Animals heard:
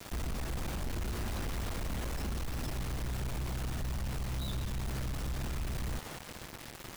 Blue-headed Vireo